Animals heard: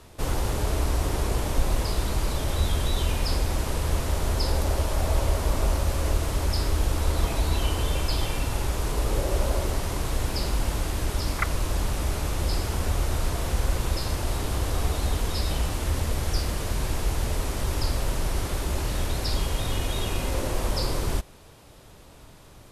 Eastern Phoebe, Veery